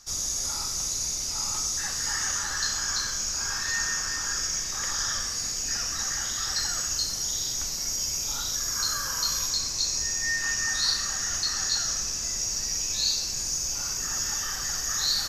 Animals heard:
White-flanked Antwren